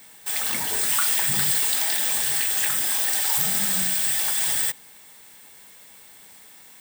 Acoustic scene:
restroom